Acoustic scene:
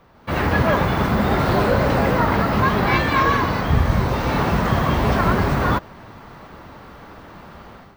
residential area